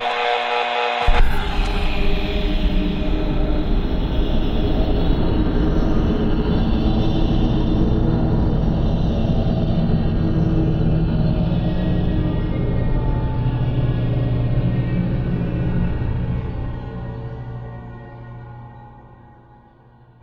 the bear
star, future, sounds, radio, SUN, space, wave